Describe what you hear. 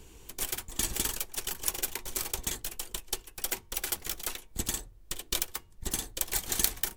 Typing on Typewriter
Recorded in quiet basement, on zoom h6